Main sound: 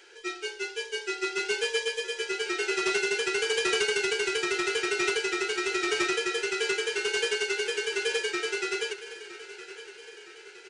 cowbell